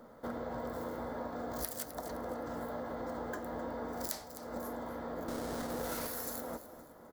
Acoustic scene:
kitchen